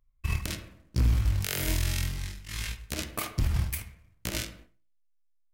The sound of a stretched drum loop and synth patch recorded together and processed using granular synthesis.